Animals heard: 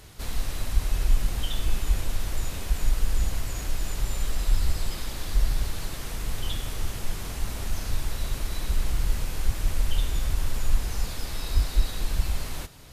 Golden-crowned Kinglet, Mountain Chickadee, Red-breasted Nuthatch, Western Tanager, Yellow-rumped Warbler